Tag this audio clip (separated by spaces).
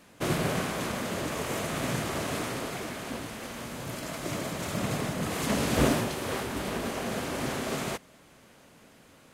ambient beach breaking-waves coast coastal crashing lapping ocean relaxing rocks sea sea-shore seashore seaside shore splashes splashing tide wave waves